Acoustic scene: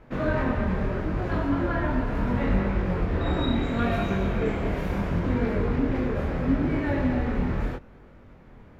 subway station